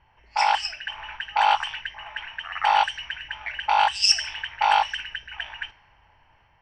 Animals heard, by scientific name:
Dendropsophus minutus, Leptodactylus podicipinus, Physalaemus cuvieri, Scinax fuscovarius